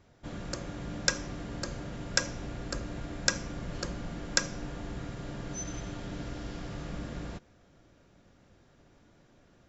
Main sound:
valve